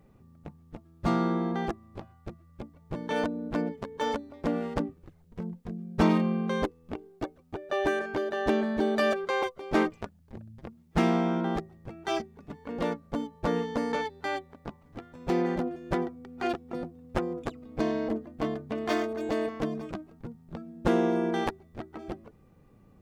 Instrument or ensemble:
acoustic guitar